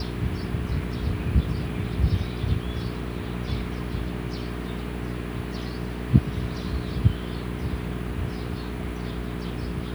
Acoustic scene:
park